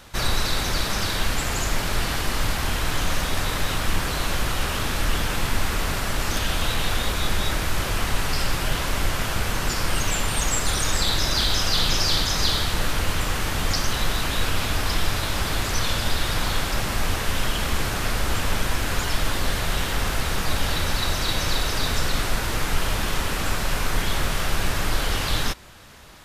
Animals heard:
Black-capped Chickadee, Blackburnian Warbler, Ovenbird, Red-eyed Vireo